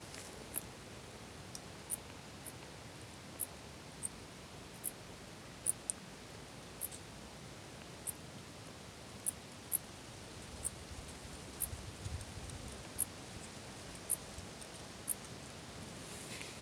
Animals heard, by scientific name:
Pholidoptera griseoaptera